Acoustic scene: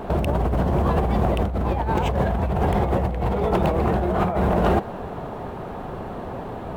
park